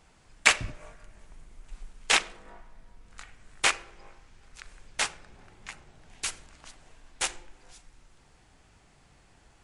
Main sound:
footsteps